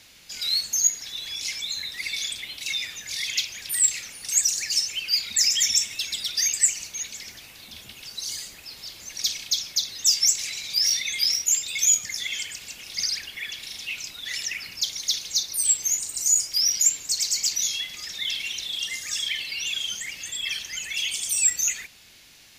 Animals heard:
Amethyst Sunbird, White-browed Robin-Chat